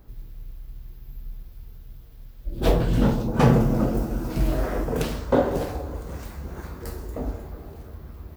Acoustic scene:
elevator